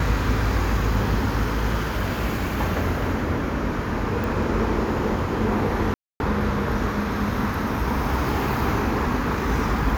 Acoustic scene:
street